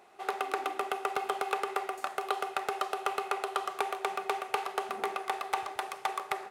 mySound JPPT5 Beatriz
Sounds from objects that are beloved to the participant pupils at Colégio João Paulo II school, Braga, Portugal.
Beatriz, Joao-Paulo-II, percussion